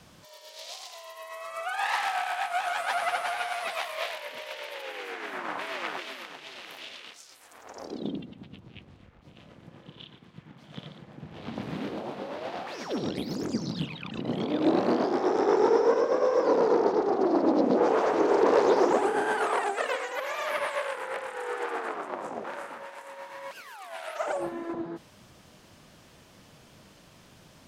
ESERBEZE Granular scape 37
16.This sample is part of the "ESERBEZE Granular scape pack 3" sample pack. 4 minutes of weird granular space ambiance. Noisy metallic interference from Jupiter.